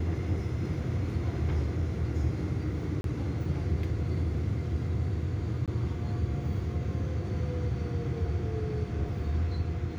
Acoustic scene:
subway